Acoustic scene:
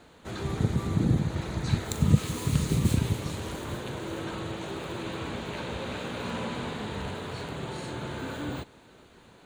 street